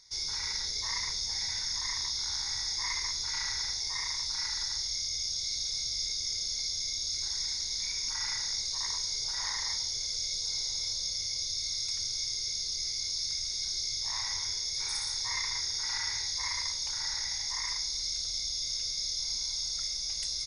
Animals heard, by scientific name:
Boana albopunctata